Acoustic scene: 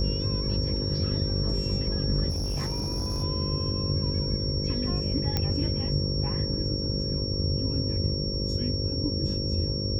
car